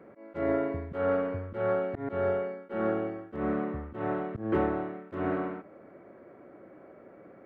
piano pop1 (Amajor-100bpm)
A simple chord progression over the Amajor scale.
Enjoy...
circus, drama, loop, loopable, phantom, piano, theme